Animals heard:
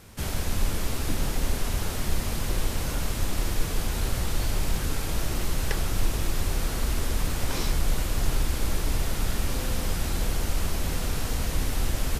Black-throated Green Warbler, Red Squirrel